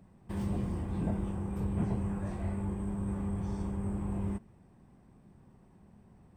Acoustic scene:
bus